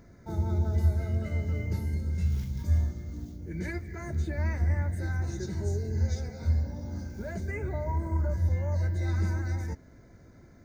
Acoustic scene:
car